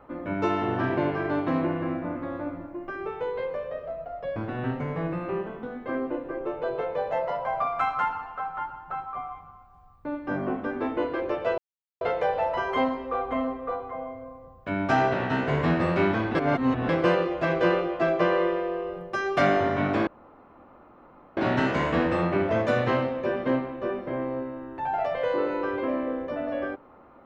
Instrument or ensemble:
solo piano